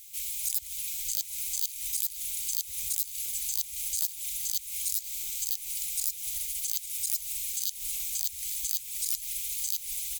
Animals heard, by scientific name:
Tessellana tessellata